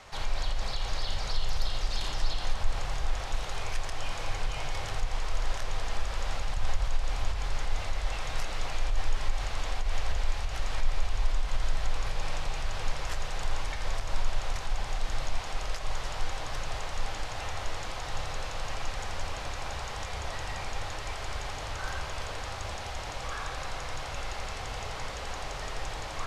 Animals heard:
Ovenbird, Red-bellied Woodpecker